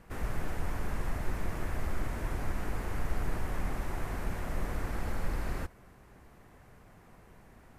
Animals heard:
Dark-eyed Junco